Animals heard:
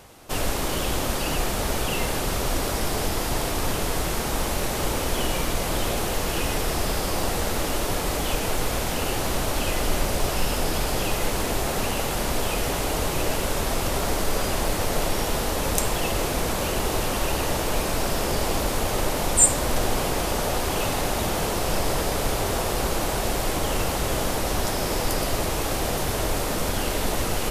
American Robin, Fox Sparrow, Orange-crowned Warbler